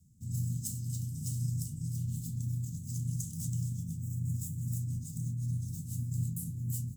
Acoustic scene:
restroom